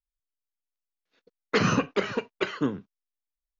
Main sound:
cough